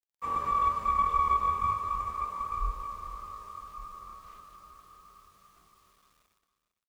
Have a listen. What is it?
The Raetis is a balloon like plant that floats far above the surface, this sound is used to locate other Raetis, as the noise will trigger a reflexive response to make the noise.
(the last one sucked, so I made this instead)